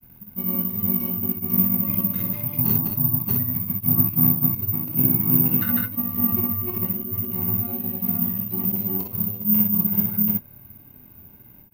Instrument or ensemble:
acoustic guitar